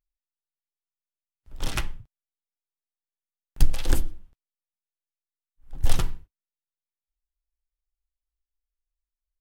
Recorded a window lever to use as a train emergency brake in my audio play.